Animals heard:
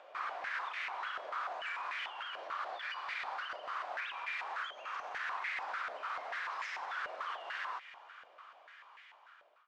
American Robin, Gray Catbird